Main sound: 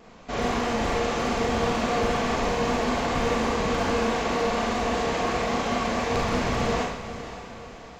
fan